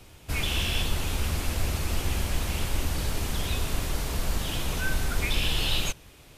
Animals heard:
Red-eyed Vireo, Red-winged Blackbird